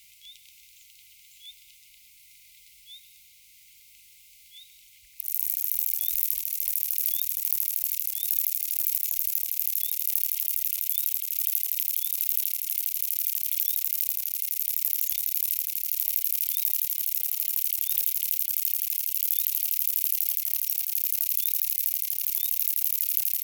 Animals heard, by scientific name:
Conocephalus fuscus